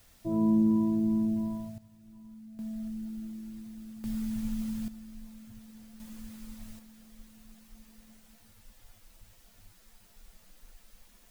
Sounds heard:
guitar, plucked string instrument, musical instrument, music